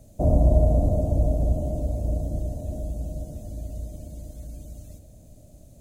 Creepy Ambient Noises
Creepy noises in the distance. Got the inspiration from watching The Colony when they suddenly start hearing strange sounds from far away of the zombies/cannibals living in the shelter. This sound could really be used for a LOT of things!
and one of my own deep rumble ambiences
It won't take long, it's super easy and you'll totally make my day!
Ambience, Background, Colony, Creak, drone, Loud, Scary, Sci-Fi, Strange, Zombie, Zombies